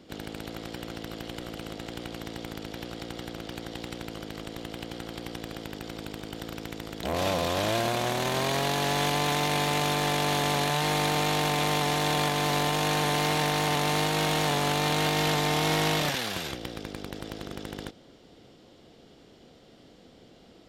Sounds of a gasoline-powered hedge trimmer I recorded for a short film. I used the first take, so here is the second.
Start, idle, run, idle, run, idle, run while cutting, shut off.